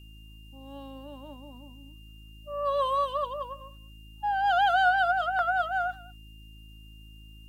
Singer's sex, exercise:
female, long tones